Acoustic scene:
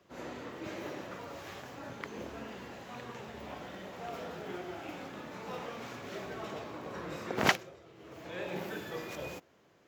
crowded indoor